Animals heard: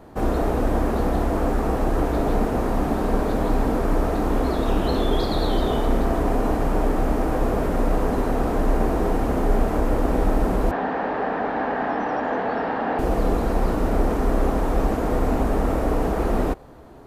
Brown Creeper, Common Yellowthroat, Purple Finch, Red Crossbill